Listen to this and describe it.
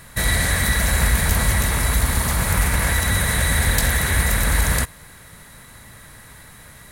Space alien passing through a doomed vessel.
A short one and half minute intro into the dimension of a space alien passing through a damaged hull section of a doomed vessel.
Hey I have no problem w/ you using it as long as you link it back in your source credits:
Bryan Little
Enjoy and Have Fun!
sound, game, sounding, fx, fire, space, fiction, effects, science